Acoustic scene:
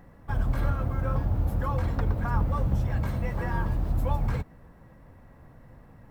car